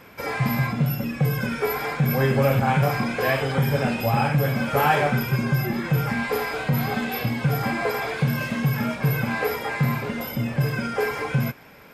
Muay Thai fighters Round 1
A Round of Muay Thai with traditional thai music.
thailand, recording, field, kickboxing